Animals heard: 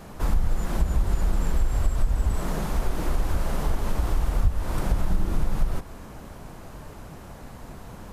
Golden-crowned Kinglet